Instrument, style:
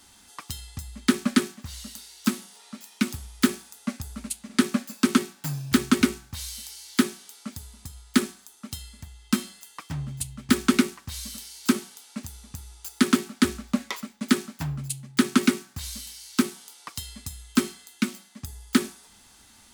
drum kit, neworleans